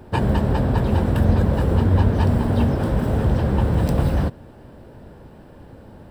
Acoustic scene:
residential area